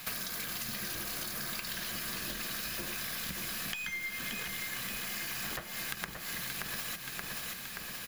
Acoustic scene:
kitchen